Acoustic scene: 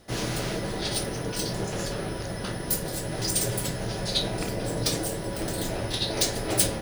elevator